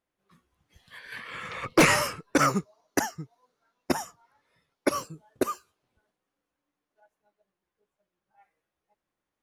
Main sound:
cough